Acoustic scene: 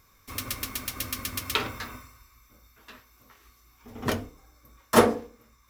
kitchen